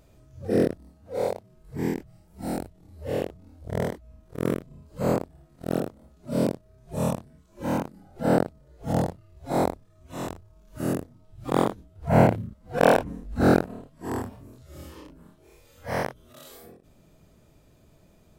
masking tape slow:pitch up
pulling a masking tape strip taut (slow/pitch up manipulated)
masking, pitch